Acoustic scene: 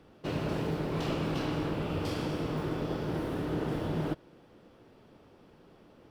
subway station